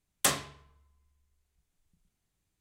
Junk Snare
Snare made of rusty metal scraps
metallic, junk, scrap, drum, snare, drums